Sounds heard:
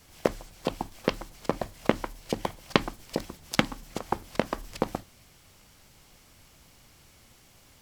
run